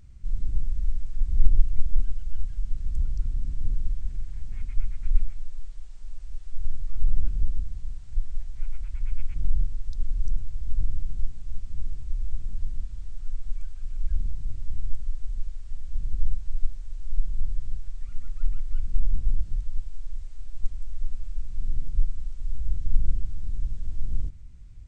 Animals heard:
Band-rumped Storm-Petrel